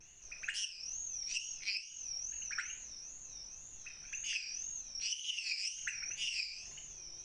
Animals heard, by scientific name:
Dendropsophus minutus, Leptodactylus podicipinus